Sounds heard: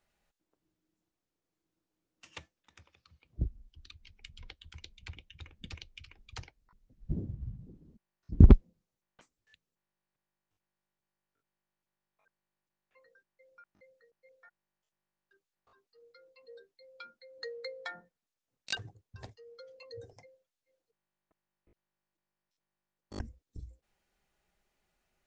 footsteps, keyboard typing, phone ringing